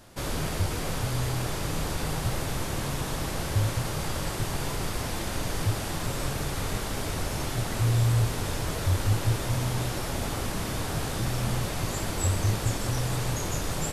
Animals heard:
Chestnut-capped Brushfinch